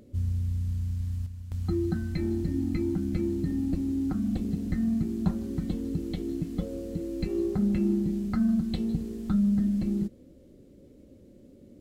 A little "opus" to honor 'Doctors without limitations'. Played on kalimba, baryton drum and own design of string instrument.
Doctors, limitations, without